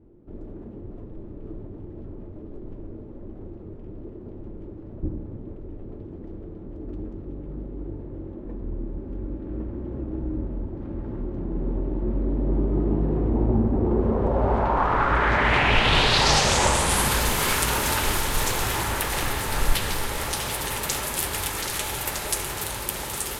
Date: 21st Feb 2013
It's late at night and it starts raining in Sevilla. It's been cloudy all day! There are some cars, vans and pedestrians around.
It may need a lo-cut filter to remove some subtle wind noises.
Es tarde por la noche y comienza a llover en Sevilla. ¡Ha estado nublado todo el día! Alrededor hay algunos coches, furgonetas y viandantes.
Puede necesitar un filtro paso alto que quite algunos sonidos sutiles de viento.
Zoom H4N, windscreen, millenium stand.